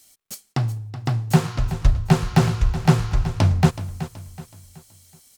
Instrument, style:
drum kit, rock